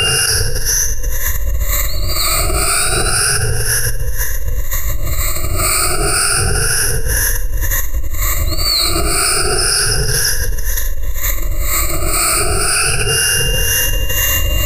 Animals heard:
Black-throated Blue Warbler, Eastern Wood pewee, Ovenbird, Red-eyed Vireo